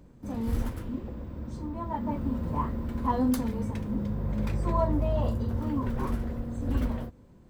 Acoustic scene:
bus